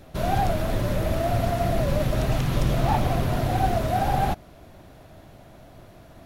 Wind Howling thru window crack
Sound of wind whistling thru sliding window that doesn't seal well.